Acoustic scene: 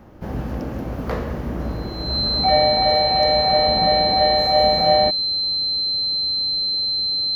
subway station